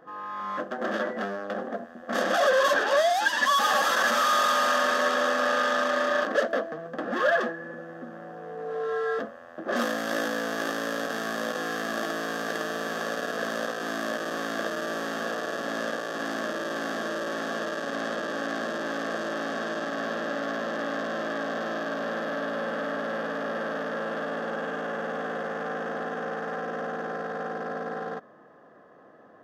Electric Guitar chords going through a "Honeytone" miniamp with the gain and overdrive all the way up. Seek eeeeeeelectricityyyyyy.